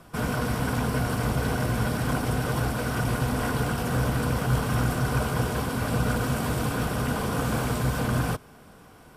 water fill
some familiar household laundry sounds. mono recording. concrete/basement room. washer filling with water (loop).